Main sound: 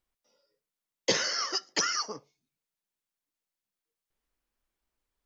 cough